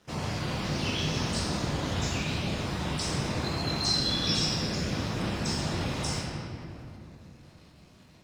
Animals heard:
Black-throated Blue Warbler, Black-throated Green Warbler, Eastern Chipmunk, Red-eyed Vireo